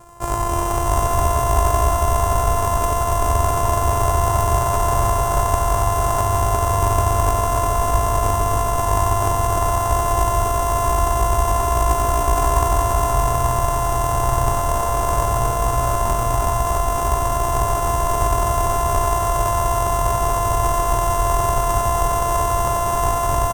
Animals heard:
Canada Goose